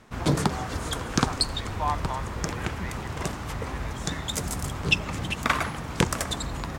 Skatepark & Basketball Area Soundscape
protools, atmosphere, field-recording, soundscape, Skatepark, basketball, ambience